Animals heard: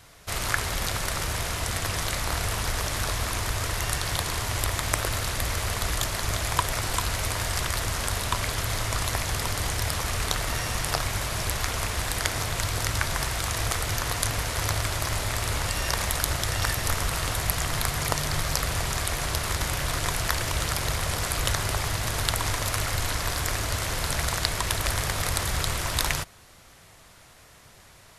Blue Jay